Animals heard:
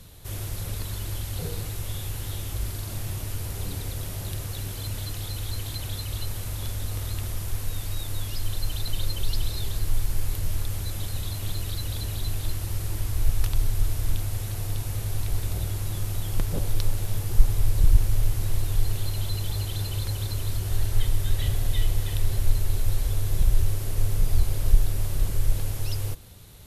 Erckel's Francolin, Hawaii Amakihi